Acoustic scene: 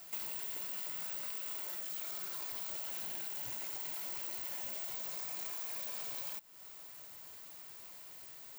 restroom